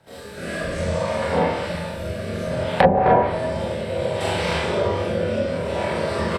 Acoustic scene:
restroom